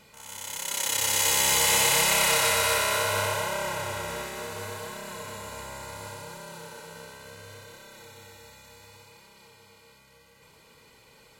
Time reversal
horror-effects, terrifying, horror, sf, thrill, horror-fx, suspense, terror, drama